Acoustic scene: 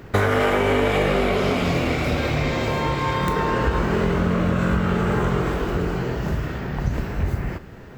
street